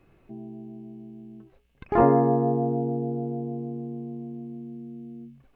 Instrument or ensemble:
electric guitar